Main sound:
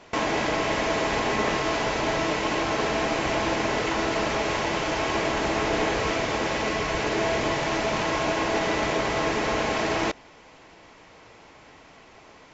fan